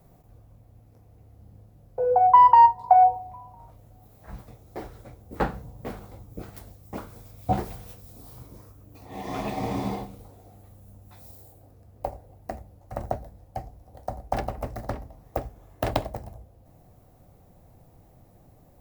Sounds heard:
footsteps, keyboard typing, phone ringing